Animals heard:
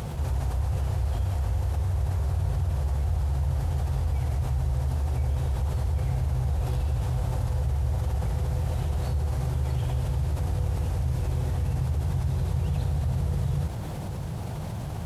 Red-eyed Vireo